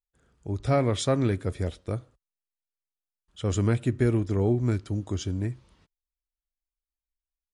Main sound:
speech